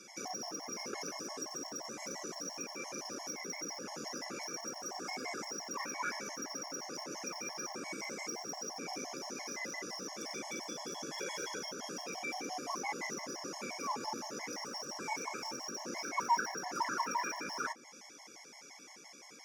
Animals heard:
Amazonian Grosbeak, Golden-green Woodpecker, Hauxwell's Thrush, Purple-throated Fruitcrow, Solitary Black Cacique, Thrush-like Wren